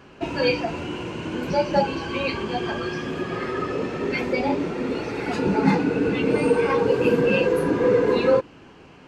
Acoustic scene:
subway